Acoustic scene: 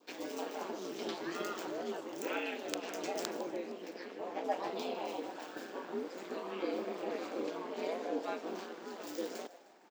park